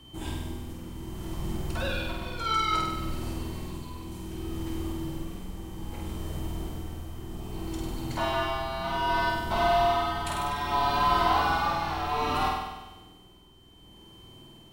Colorino light probe, via mic, old Sanyo TV
Pointing the Colorino at the sunny window for a second or two, you also hear the battery low beep, then moving it around in front of the old Sanyo color TV with CRT screen. The TV is too far away for my line-in cord to reach, so I just mic'd it with the Lifecam HD3000 from across the room. You can hear TV audio. You can also hear NVDA with Eloquence formant synthesizer talking about Goldwave, saying the current file that's recording, untitled 30.
The Colorino Talking Color Identifier and Light Probe produces a tone when you hold down the light probe button. It's a pocket sized 2-in-1 unit, which is a Color Identifier/Light Detector for the blind and colorblind. The stronger the light source, the higher the pitch. The more light it receives, the higher the pitch. So you can vary the pitch by moving and turning it.
blind, electronic, fm, modulation, text-to-speech, video